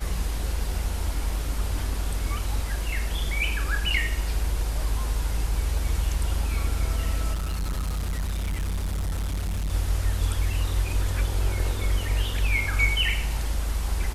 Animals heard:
White-browed Robin-Chat